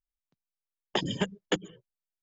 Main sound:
cough